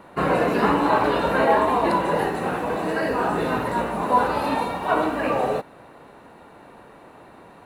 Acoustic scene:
cafe